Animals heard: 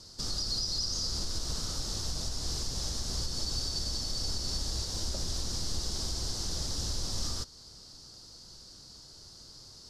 American Crow, Dark-eyed Junco, Magnolia Warbler